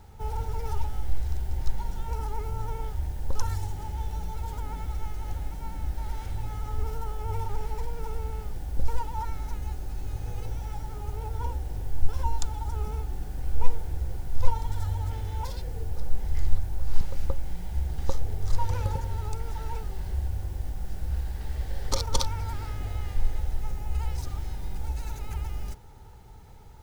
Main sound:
mosquito